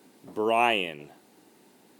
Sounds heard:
speech, human voice